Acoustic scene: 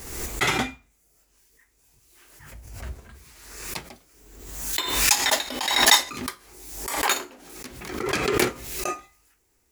kitchen